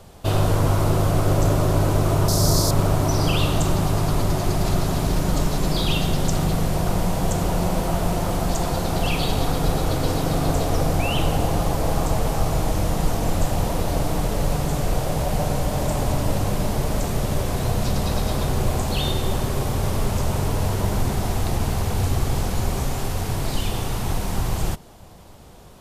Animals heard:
Blackburnian Warbler, Great Crested Flycatcher, Red-eyed Vireo, Unknown Mammal